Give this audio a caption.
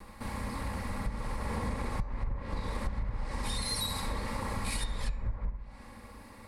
session 3 LBFR Mardoché & Melvin [2]
Here are the recordings after a hunting sounds made in all the school. Trying to find the source of the sound, the place where it was recorded...
france, labinquenais, rennes, sonicsnaps